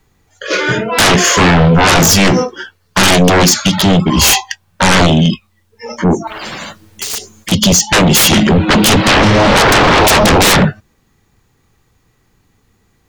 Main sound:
throat clearing